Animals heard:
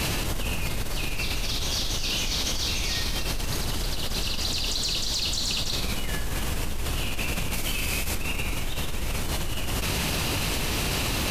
American Robin, Ovenbird, Wood Thrush